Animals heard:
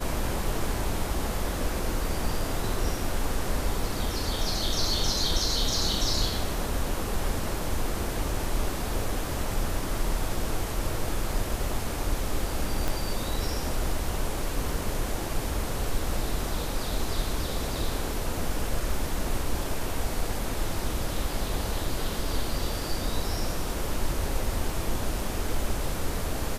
Black-throated Green Warbler, Ovenbird